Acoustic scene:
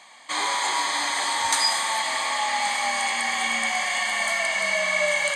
subway